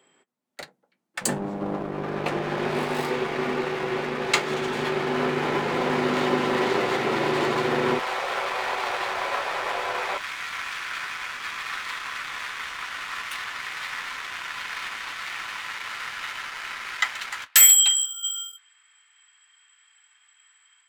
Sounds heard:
microwave